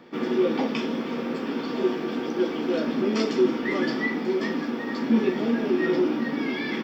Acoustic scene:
park